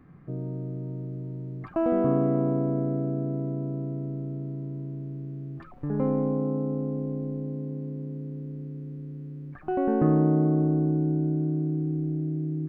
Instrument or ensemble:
electric guitar